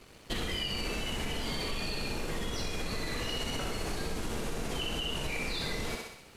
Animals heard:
Apapane